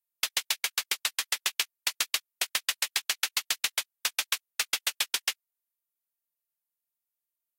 Tight hi-hats in a 16th-note pattern.
hihat, drumloop, 110bpm